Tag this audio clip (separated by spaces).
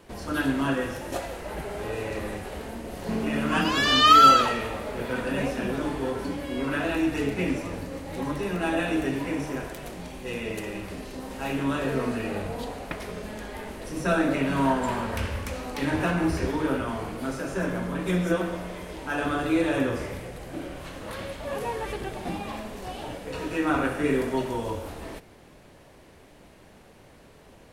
old live medieval music